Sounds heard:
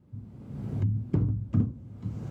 keyboard typing